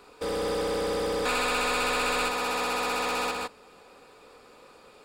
Breathing Industrial Game: Different breathing with some distortion. Sampled into Ableton using distortions like Trash2, compression using PSP Compressor2. Recorded using a SM58 mic into UA-25EX. Crazy sounds is what I do.